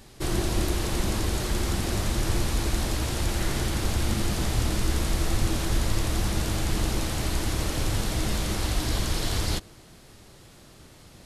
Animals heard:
Ovenbird